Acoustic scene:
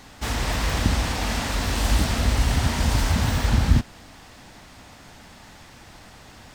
street